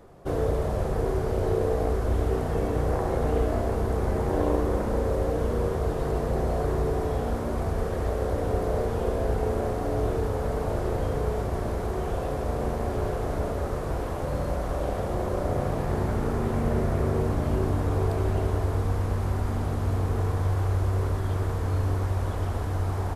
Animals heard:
unidentified bird